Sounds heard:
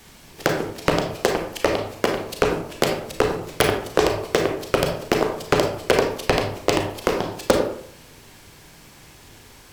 run